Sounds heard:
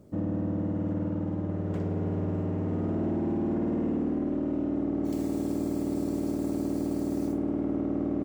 running water